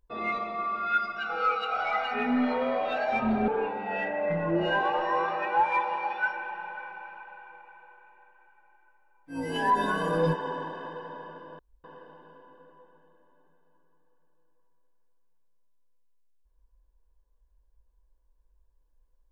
A lament from the suites for (future) cello unaccompanied, generated with a sense of regret in the soft synth Zebra.